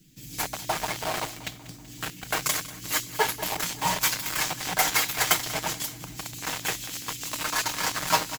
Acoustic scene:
kitchen